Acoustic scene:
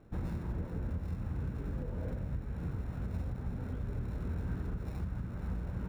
residential area